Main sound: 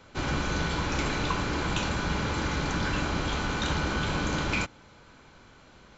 pump